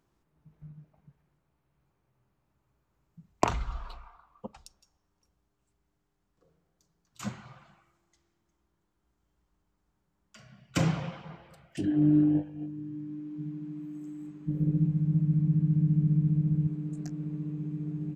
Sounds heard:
door open close, microwave, window open close